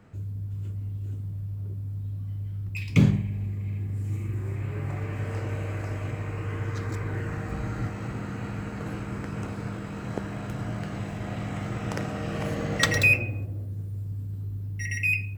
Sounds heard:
microwave